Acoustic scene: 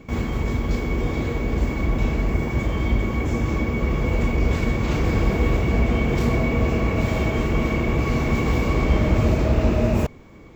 subway station